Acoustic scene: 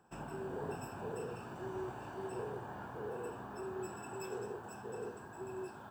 residential area